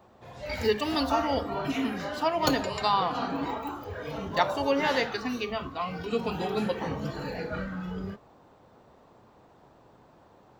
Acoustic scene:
crowded indoor